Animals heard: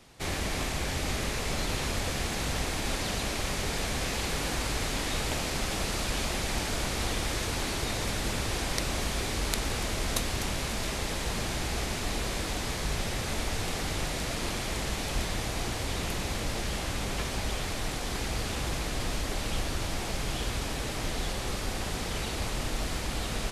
American Goldfinch, Red-eyed Vireo